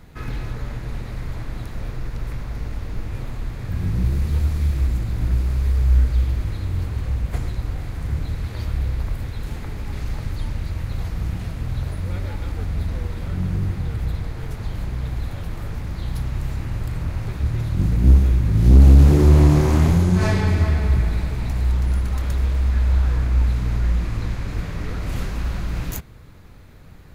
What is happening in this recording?
Stereo binaural recording of a busy city street in the middle of the day.
city, atmosphere, ambience, field-recording, traffic, street, binaural, stereo